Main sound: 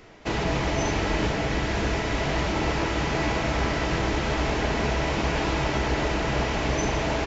fan